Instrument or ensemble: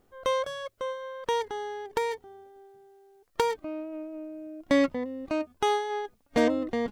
acoustic guitar